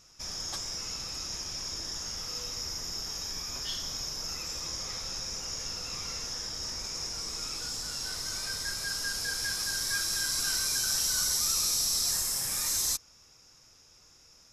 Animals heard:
Amazonian Motmot, Buff-throated Woodcreeper, Hauxwell's Thrush